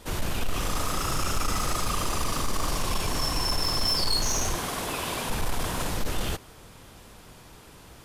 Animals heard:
Black-throated Green Warbler, Red Squirrel, Red-eyed Vireo